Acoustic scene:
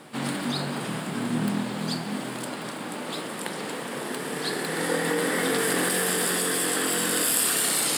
residential area